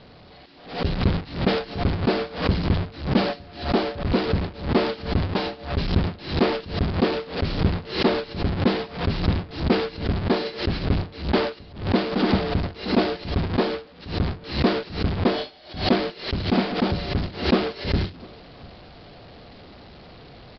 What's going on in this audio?
Drums Funk Groove 6
Funky, groovy drum beat I recorded at home.
Recorded with Presonus Firebox & Samson C01.
hiphop, hip-hop, drum, soul, funk, loop, drums, hip, rnb, hop, groove, groovy, rhythm, funky